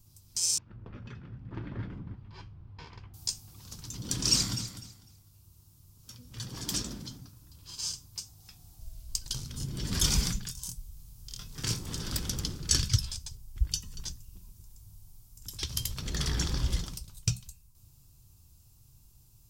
Office chair rolling on ground: This sound is of a wheeled office chair rolling fast and slowly on a hard floor. This sound consists of several one shot variations in one take. This sound was recorded with a ZOOM H6 recorder and a RODE NTG-2 Shotgun mic. No post-processing was added to the sound. The sound was recorded by someone sitting on a wheeled office chair and rolling it around on the floor in a small room as they are being recorded with a shotgun mic.